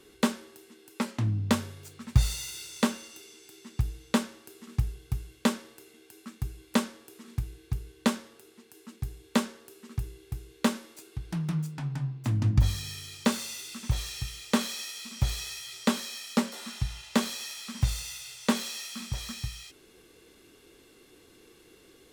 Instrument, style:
drum kit, funk